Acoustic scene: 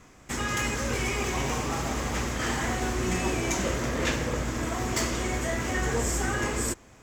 restaurant